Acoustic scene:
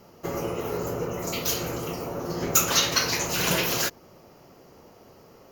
restroom